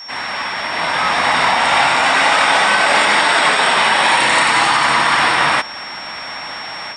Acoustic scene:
street